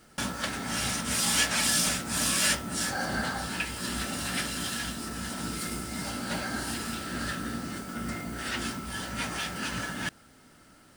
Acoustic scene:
kitchen